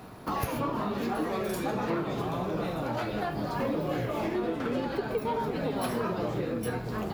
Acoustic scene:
restaurant